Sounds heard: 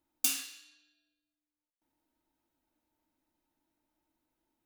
hi-hat, cymbal, percussion, musical instrument, music